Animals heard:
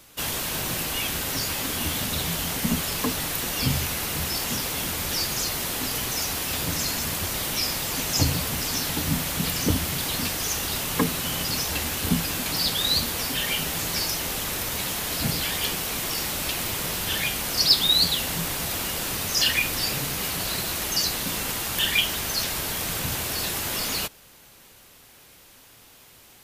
Yellow-crowned Canary